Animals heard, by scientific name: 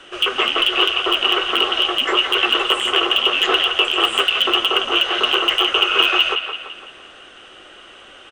Boana faber, Dendropsophus nahdereri, Leptodactylus latrans, Physalaemus cuvieri, Scinax perereca, Sphaenorhynchus surdus